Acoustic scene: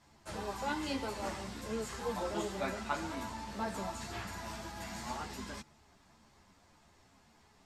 restaurant